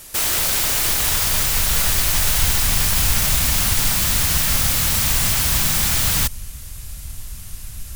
Wind in the bamboo grove